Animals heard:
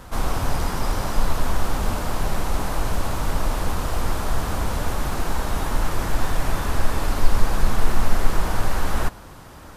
Yellow-rumped Warbler